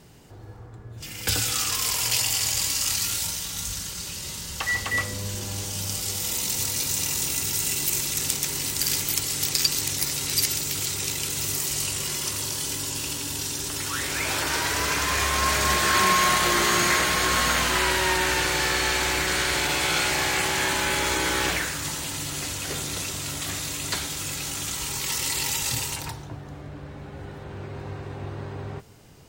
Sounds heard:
keychain, microwave, running water, vacuum cleaner